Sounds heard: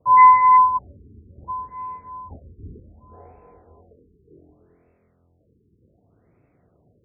piano, keyboard (musical), musical instrument, music